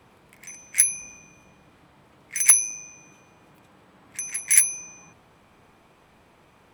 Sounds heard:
bicycle bell, alarm, bicycle, vehicle, bell